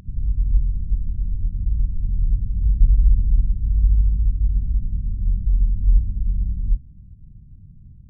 Low rumble, could resemble thunder in the distance or low frequency rumble.
rumble, storm, deep, bass, low-rumble, thunder